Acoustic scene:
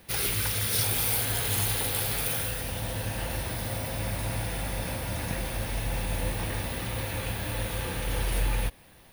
restroom